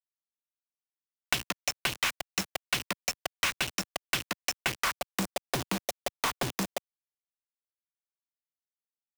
halfstep171bpm
I made this beat in Ableton Live. It's half-step drum and bass.